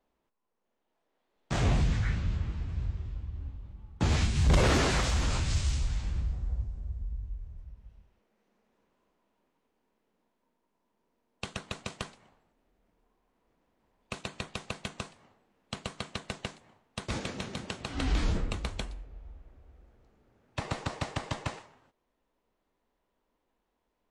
Real explosions Real gunshots
On board rode stereo mic of a camera, recording explosive ambush followed by ak47 shots and mortar bombs.
Real recording salvaged from a hidden camera on location of the ambush.
Recorded using Rode stereo mic.
ak47, army, artillery, bomb, boom, bullet, Explosion, fight, firing, grenade, gunfire, gunshots, kill, launch, launcher, live-fire, machine-gun, military, militia, missile, mortar, projectile, real, rocket, shoot, shooting, war, weapon